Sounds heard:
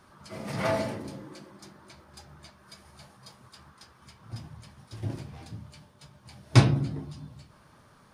microwave